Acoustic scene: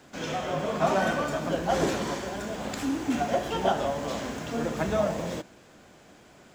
restaurant